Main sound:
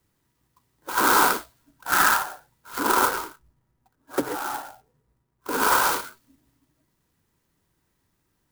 sniff